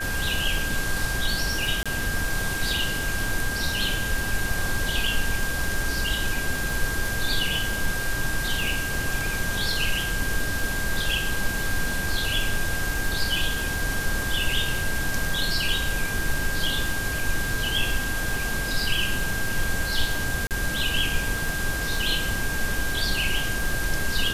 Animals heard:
Red-eyed Vireo